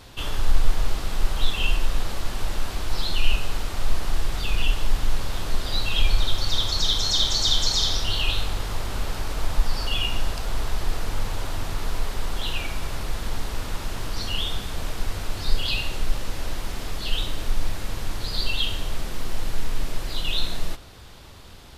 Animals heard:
Ovenbird, Red-eyed Vireo